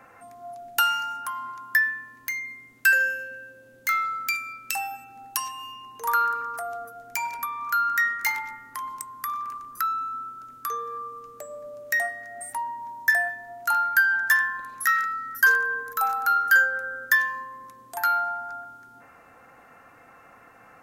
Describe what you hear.
Small music box